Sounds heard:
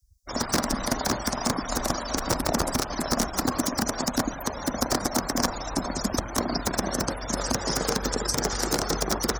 rain, water